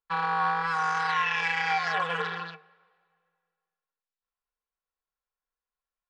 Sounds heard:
musical instrument, music